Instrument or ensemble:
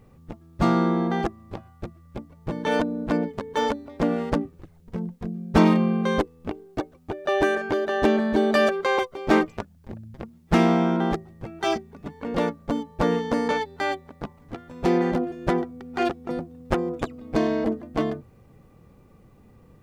acoustic guitar